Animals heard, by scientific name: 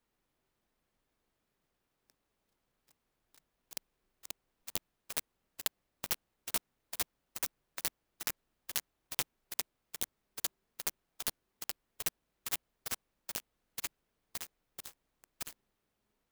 Thyreonotus corsicus